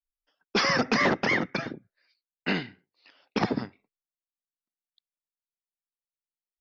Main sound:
cough